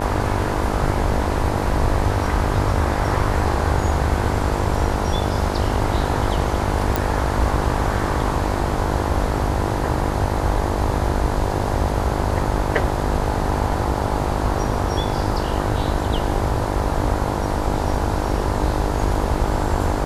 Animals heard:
Song Sparrow, unidentified bird